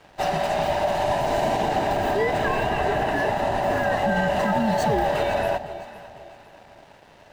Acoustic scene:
residential area